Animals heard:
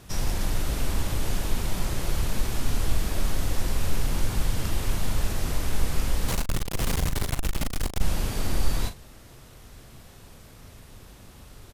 Black-throated Green Warbler